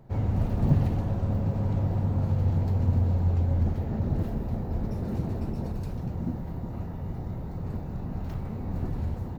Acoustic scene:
bus